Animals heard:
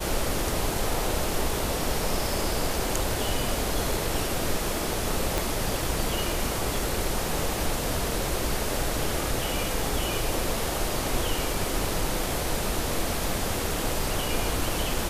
American Robin, Orange-crowned Warbler